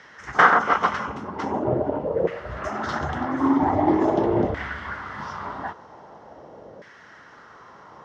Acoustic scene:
bus